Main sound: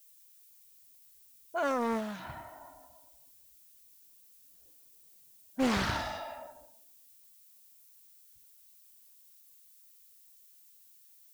sigh